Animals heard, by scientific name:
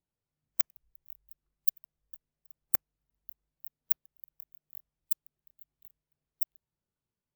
Leptophyes laticauda